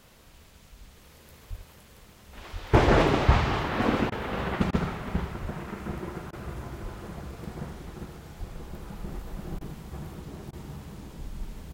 Nice crack of thunder - Recorded on June 18th 2006 in North Texas with Sony ECM-99 to Sony MD
field-recording, rain, thunder, thunderstorm